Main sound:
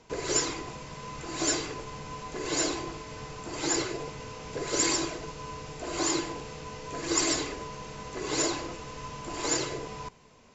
slide rail